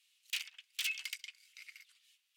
Breaking lock
a shovel breaking a metal lock